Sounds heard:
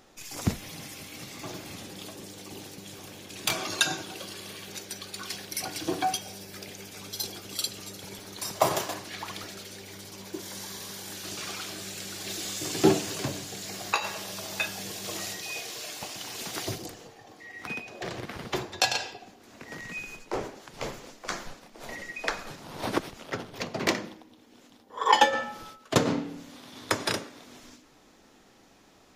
cutlery dishes, footsteps, microwave, running water